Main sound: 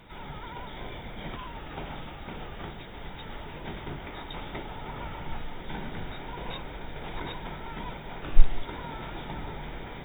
mosquito